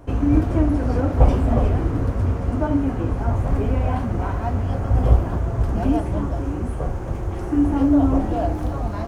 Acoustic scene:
subway